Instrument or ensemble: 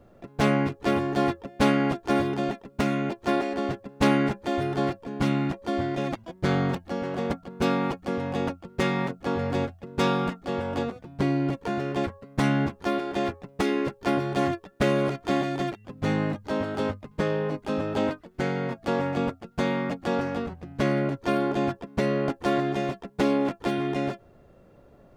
acoustic guitar